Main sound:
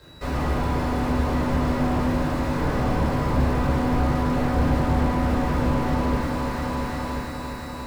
slide rail